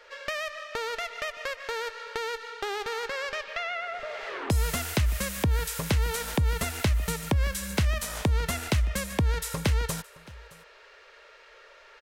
Free music 128bpm
This sound was created with layering and frequency processing.
BPM 128
4x4-Records, Background, Big, Club, Crazy, Dance, EDM, Electro, Free, House, Loop, Room, Sample, Vintage